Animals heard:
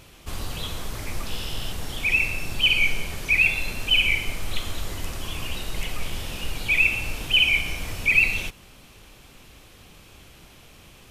American Robin, Black-throated Green Warbler, Red-eyed Vireo, Red-winged Blackbird